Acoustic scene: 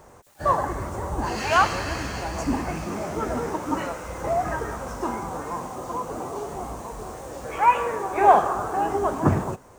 park